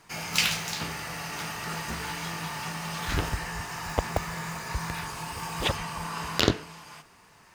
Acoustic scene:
restroom